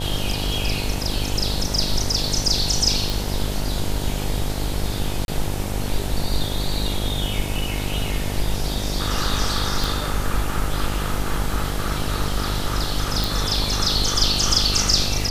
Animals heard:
Ovenbird, Red-eyed Vireo, Veery, Yellow-bellied Sapsucker